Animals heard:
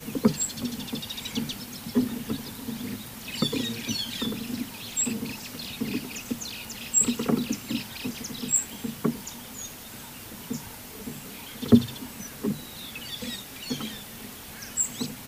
White-headed Buffalo-Weaver